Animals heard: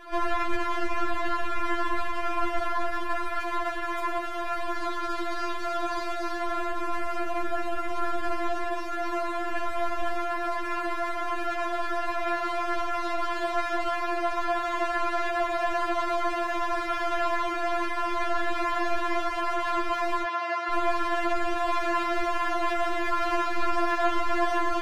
Brown-headed Cowbird, Ovenbird